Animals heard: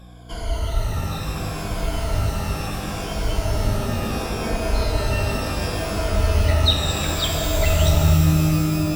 Eastern Towhee, Gray Catbird